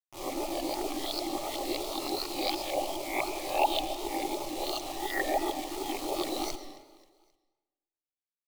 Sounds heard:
stream, water